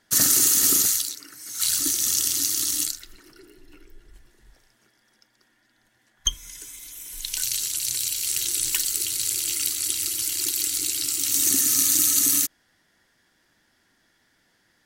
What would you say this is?
water bathroom sink faucet on off
bathroom, faucet, off, sink, water